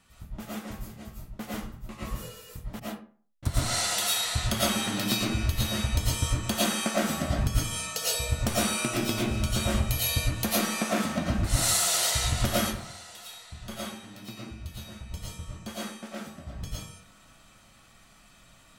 Three quick samples of the Gear One MK1000 on kick (+ a single Audio Technica AT2020 overhead on the rest of the kit). Recorded straight into a Tascam US-1800 in a lousy room with a less-than-optimal 22" Mapex kick drum. Each quick loop / snippet is 1) presented in mono / processed with compression and some EQ (mostly a 6dBish scoop at around 300Hz on the MK1000 and 80hz rolloff on the 2020 with about 5dB less on the MK1000 than the 2020), then 2) presented EXACTLY as recorded / NO processing at all save normalization, MK1000 panned hard left channel, AT2020 panned hard right. The first two samples are the MK1000 in the resonant head cutout, the third is the MK1000 positioned about 4" from the head and just about 2" from dead center of the drum.